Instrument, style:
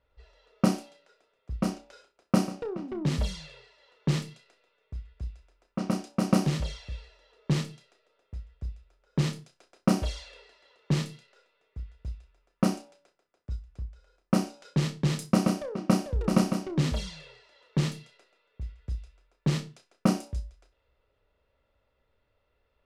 drum kit, rock